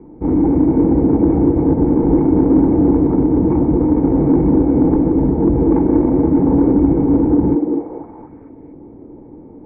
Bosch Dishwasher Sound - 3 Feet in Front
Just motor sounds of dishwasher running in kitchen with hard floor, and hard lid. Recorded with Zoom H4n built in mics.
bosch, dishwasher